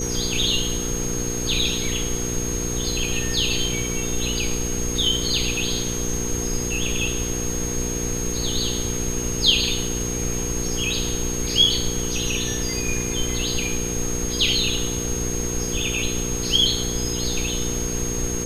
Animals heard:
Black-throated Green Warbler, Blue-headed Vireo, Hermit Thrush, Red-eyed Vireo